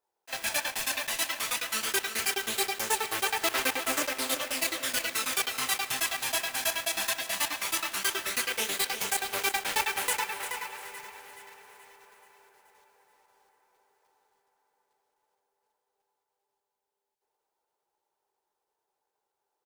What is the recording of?
synth loop with flanger
loop, trance